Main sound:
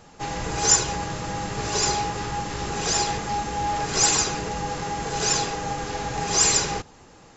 slide rail